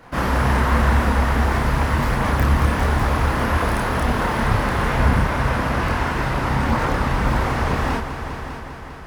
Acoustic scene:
street